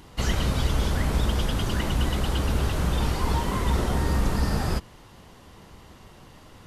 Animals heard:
Boat-billed Flycatcher